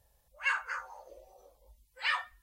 African Grey parrot making explosion sound
african, explosion, gray, grey, imitation